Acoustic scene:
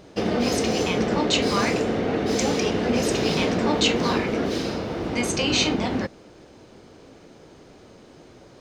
subway